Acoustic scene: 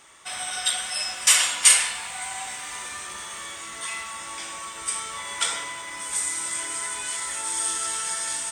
cafe